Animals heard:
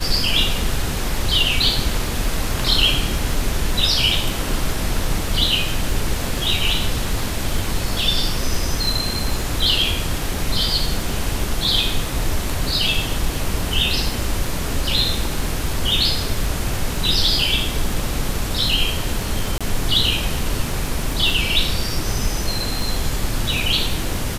Black-throated Green Warbler, Red-eyed Vireo